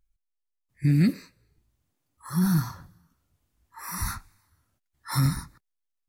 Sounds recorded for a personal project. I recorded myself being curiously surprised and shifted the pitch to a more female voice range.